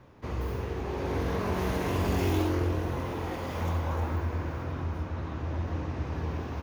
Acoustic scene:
street